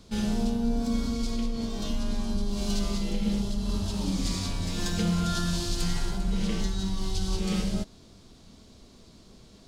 audacity base loop
couldn't get the audacity limiter to pump lol